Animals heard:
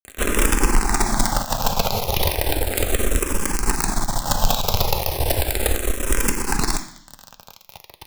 Blue-headed Vireo, Common Yellowthroat